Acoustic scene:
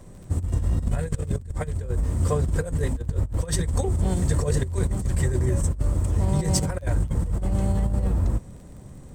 car